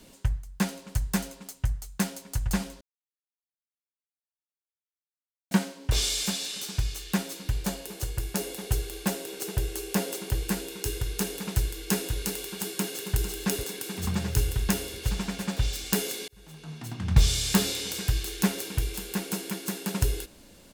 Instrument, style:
drum kit, dance